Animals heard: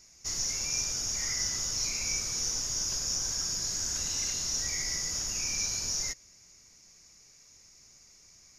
Hauxwell's Thrush, Wing-barred Piprites, unidentified bird